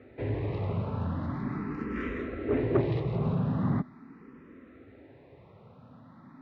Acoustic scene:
bus